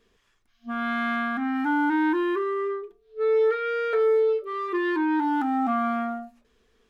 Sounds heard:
wind instrument and woodwind instrument, musical instrument, music